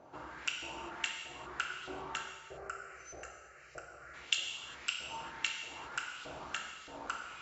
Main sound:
valve